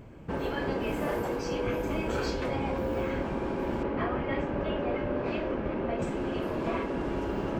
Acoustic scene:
subway